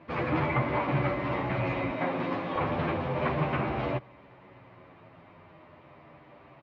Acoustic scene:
subway station